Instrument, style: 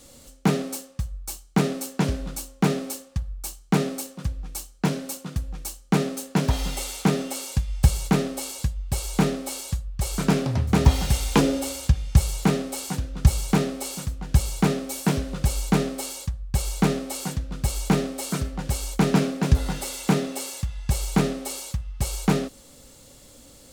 drum kit, jazz